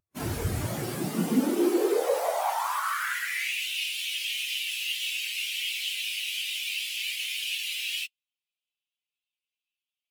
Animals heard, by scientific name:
Omocestus petraeus